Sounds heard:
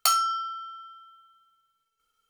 bell